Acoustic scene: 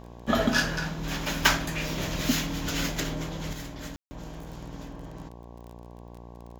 restroom